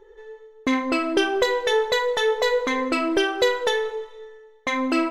Tropical loop 1
Tropical style melody which can be looped.